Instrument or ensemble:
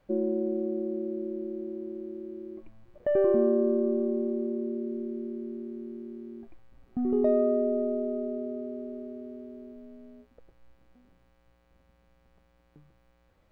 electric guitar